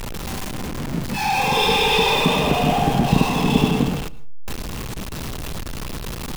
creepy distant laughter
I used this for a horror game mod, hence the rumbling sound in the background
creepy, english, female, girl, laugh, speak, talk, voice, woman